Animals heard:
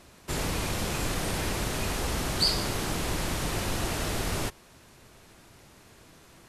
unidentified bird